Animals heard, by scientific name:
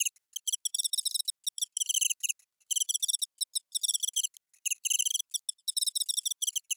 Gryllus bimaculatus